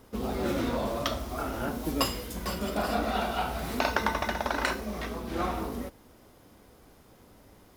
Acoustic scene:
restaurant